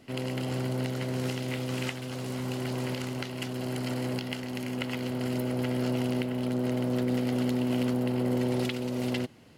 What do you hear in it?
001 bicycle,aeroplane,road
With a bike, the aircraft flying in the background.